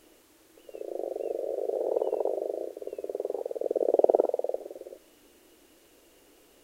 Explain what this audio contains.
Frogs In A Pond
A stereo field-recording of frogs (Rana temporaria) croaking at springtime in a garden pond . Lavalier mic (unknown make) > Sharp MD
croaking, field-recording, frogs, stereo